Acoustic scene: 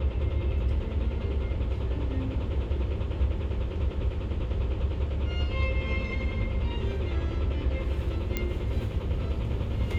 bus